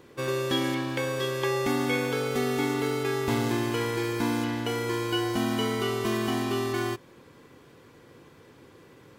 BAS-21022014 - Game Loop 6
Game Loops 1
You may use these loops freely if
you think they're usefull.
I made them in Nanostudio with the Eden's synths
(Loops also are very easy to make in nanostudio (=Freeware!))
I edited the mixdown afterwards with oceanaudio,
;normalise effect for maximum DB.
If you want to use them for any production or whatever
23-02-2014